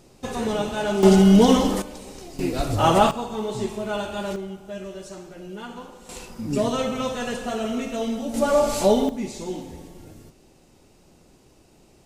cave.large.hall
guide speaking to tourists inside a large cave hall. Echoes. Some murmuring in the backgroud /guia hablando a turistas en una sala grande de la cueva de Aracena. Ecos. Fondo con algunos murmullos.